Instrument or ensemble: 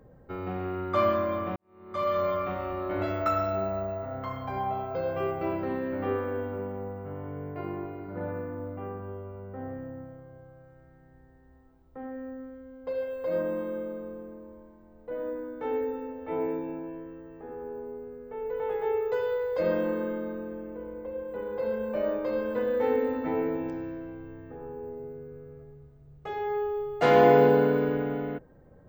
solo piano